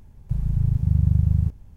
Cat MotorLoopSP17
Recording of cat motor of a Black house Cat named Spook set to loop.